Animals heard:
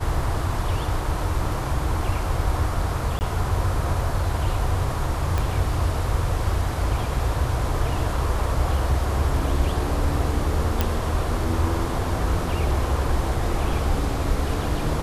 Red-eyed Vireo